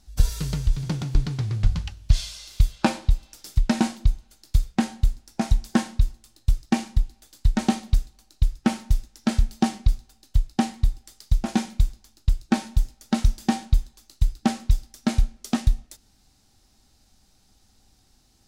Jerusalema 124 bpm - Drum set
This is my drum set recording to the song Jerusalema by Master KG.
124bpm, drums, jerusalema, mix, song